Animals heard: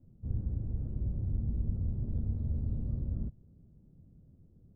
Gray Catbird, Ovenbird